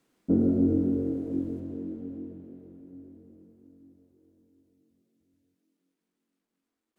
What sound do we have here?
War of the worlds Horn 2
Had a go at making some of the Tripod sounds from war of the worlds , Turned out orite, will be uploading a tutorial soon.
brass, dark, digital, electronic, horn, inception, scary, trombone, tuba, war, worlds, zero